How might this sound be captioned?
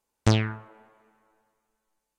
MOOG BASS SPACE ECHO A
moog minitaur bass roland space echo
minitaur, moog, bass, space, roland, echo